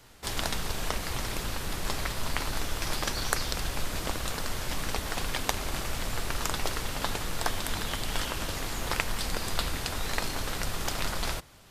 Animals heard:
Chestnut-sided Warbler, Eastern Wood pewee, Veery